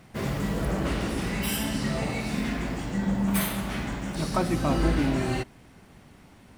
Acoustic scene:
cafe